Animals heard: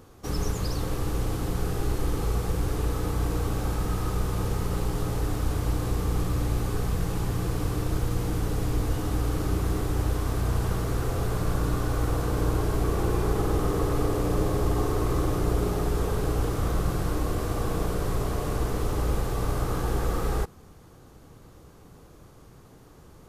Magnolia Warbler